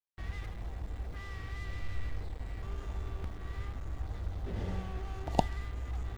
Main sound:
mosquito